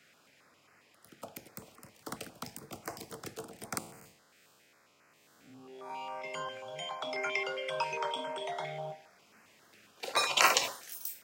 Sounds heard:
keyboard typing, keychain, phone ringing